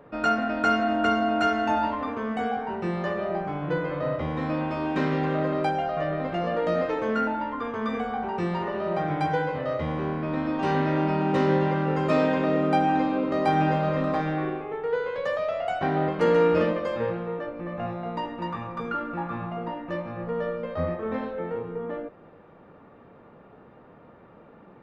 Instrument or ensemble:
solo piano